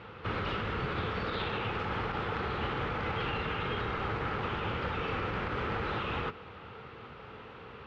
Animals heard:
Red-eyed Vireo